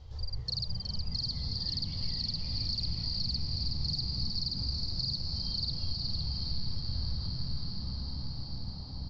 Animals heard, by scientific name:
Gryllus campestris